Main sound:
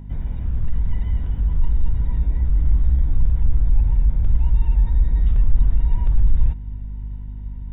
mosquito